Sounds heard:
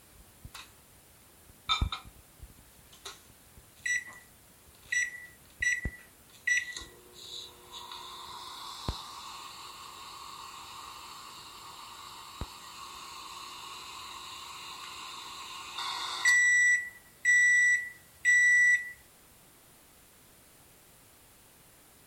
cutlery dishes, microwave